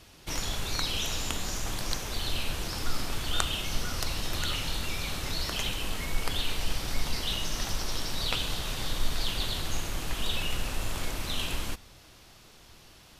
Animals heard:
American Crow, Black-capped Chickadee, Indigo Bunting, Ovenbird, Red-eyed Vireo, Rose-breasted Grosbeak